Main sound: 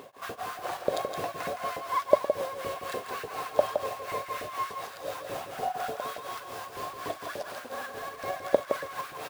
mosquito